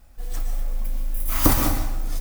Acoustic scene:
kitchen